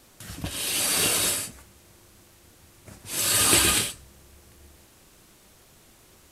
A sound effect of a scrape noise
noise, scrape, scraping, scratching